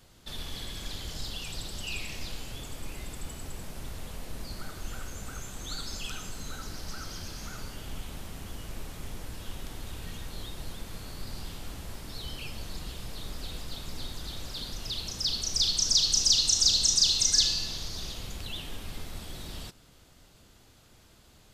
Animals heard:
American Crow, Black-and-white Warbler, Black-throated Blue Warbler, Blackpoll Warbler, Chestnut-sided Warbler, Hairy Woodpecker, Ovenbird, Red-eyed Vireo, Veery, Wood Thrush